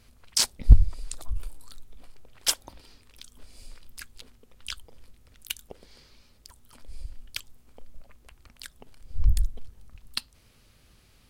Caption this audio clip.
gross chewing salivating